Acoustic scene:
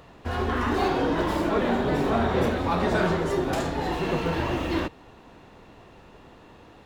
cafe